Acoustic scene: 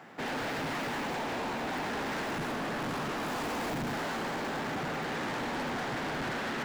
street